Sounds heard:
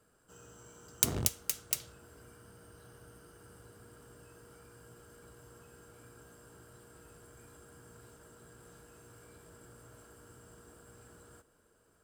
fire